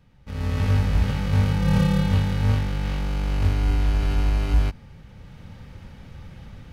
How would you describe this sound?
Digital Headspin
Digital, Fuzz